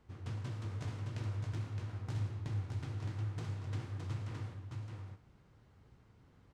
Action drums 7.8 (High)
Some 7.8 drums just on a mid tom played with generic sticking.
actions-drums, garbage, high-drums, improvised, percs, percussion, percussive, production-music, rubbish